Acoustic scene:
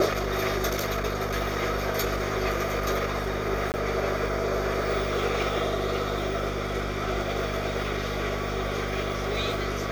bus